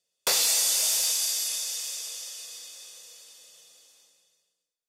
I Used 3 different recordings of a cymbal crash and layered them. Used EQ, and some reverb. Enjoy!